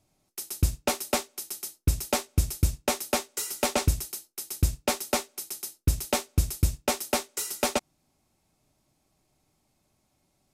120bpm drum loop
just a short drum loop :)
drum, loop, synthesizer, dubstep, drums, 120bpm